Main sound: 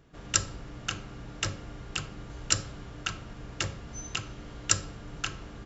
valve